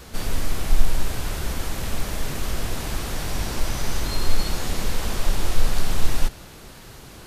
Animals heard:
Black-throated Green Warbler